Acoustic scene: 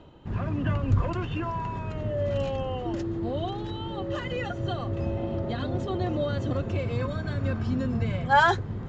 car